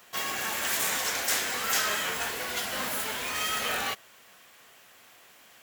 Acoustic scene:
crowded indoor